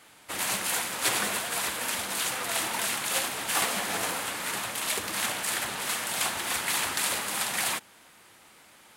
Recording of a running watermill, water running into a wooden gutter and a watermill wheel turning, creating a rhythm, or a percussive loop. Ambience. Recorded by Zoom H4n and normalized.